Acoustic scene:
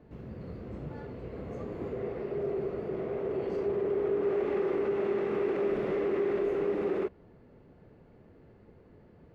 subway